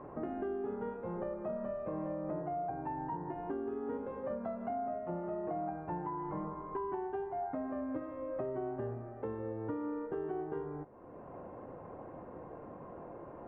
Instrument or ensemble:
solo piano